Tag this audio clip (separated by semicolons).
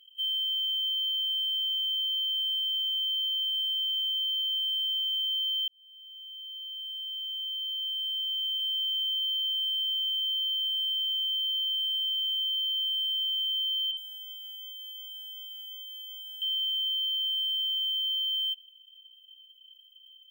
ear; ears; hearing; impaired; impairment; noise; ringing; sound; tinnitus; white